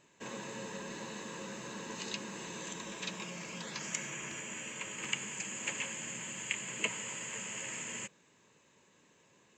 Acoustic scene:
car